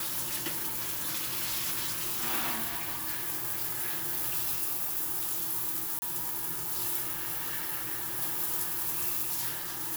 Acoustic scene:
restroom